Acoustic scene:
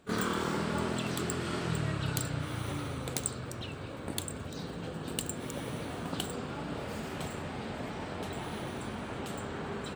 residential area